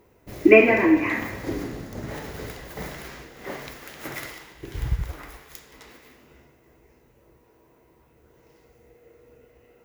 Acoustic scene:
elevator